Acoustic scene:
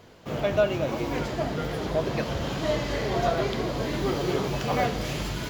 crowded indoor